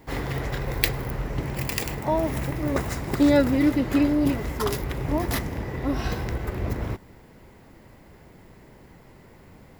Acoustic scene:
residential area